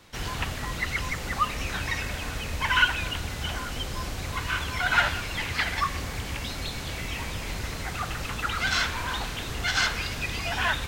Recorded January 2013 at a beutiful pink salt lake in Western Australia.